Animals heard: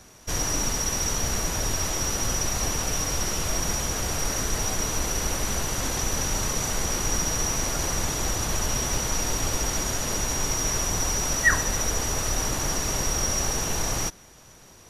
Black-tailed Oriole